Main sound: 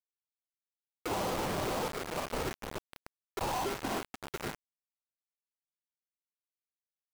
cough